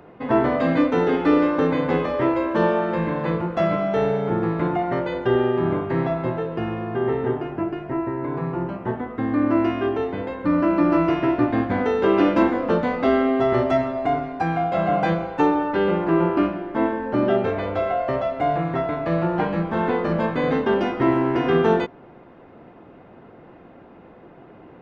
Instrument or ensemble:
solo piano